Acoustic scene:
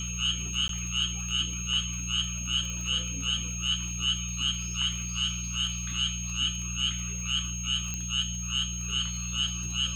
park